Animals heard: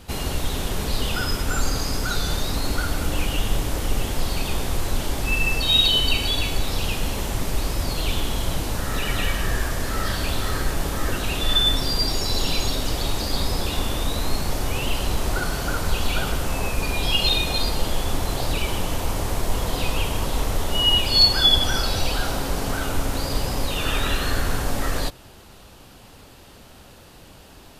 American Crow, Eastern Wood pewee, Hermit Thrush, Red-eyed Vireo